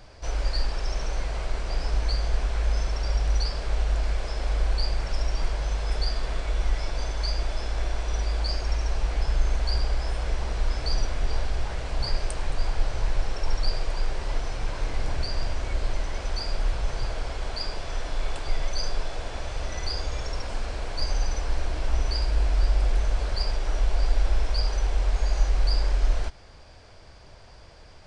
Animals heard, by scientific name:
Adenomera marmorata